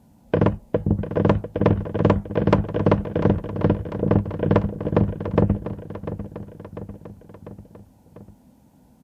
daxtyla se ksylo
fingers tapping wood
fingers, tapping, wood